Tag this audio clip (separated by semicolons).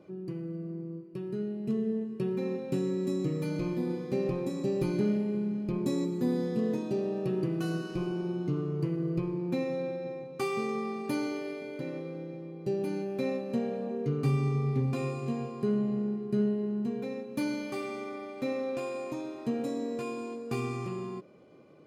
guitarhip; hop; song; soul; sample; RB; beat